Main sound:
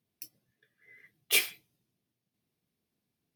sneeze